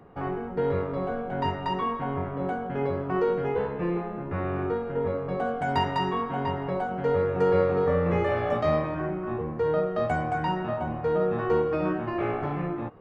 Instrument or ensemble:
solo piano